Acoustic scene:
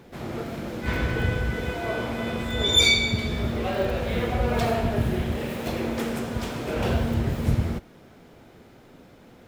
subway station